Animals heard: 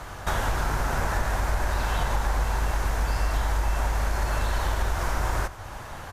Red-breasted Nuthatch, Red-eyed Vireo